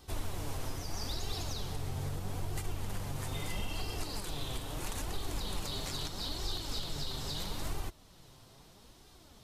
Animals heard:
Chestnut-sided Warbler, Mourning Warbler, Ovenbird, Wood Thrush